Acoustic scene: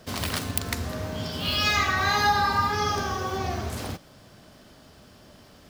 cafe